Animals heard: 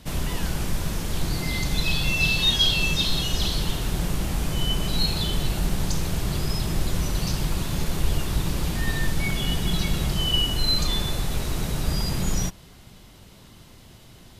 Eastern Wood pewee, Hermit Thrush, Ovenbird, Red-eyed Vireo, Winter Wren, Yellow-bellied Sapsucker